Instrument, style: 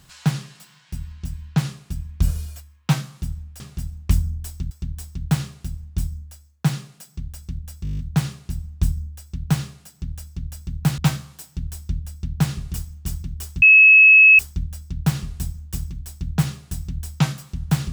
drum kit, rock